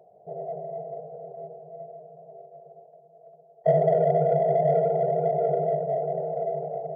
Slow higher-pitch sonar pings with a long decay.
Made in FL Studio 10